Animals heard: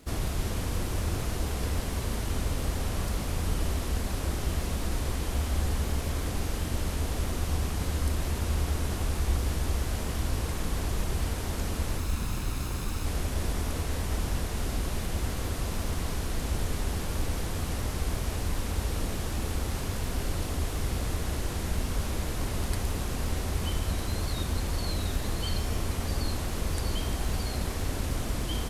Killdeer